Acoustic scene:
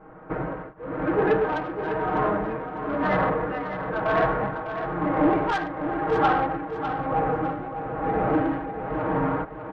subway station